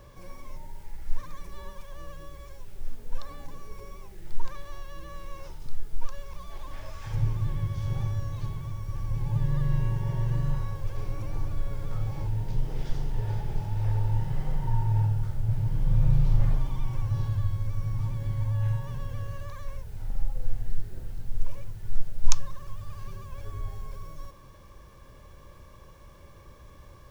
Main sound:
mosquito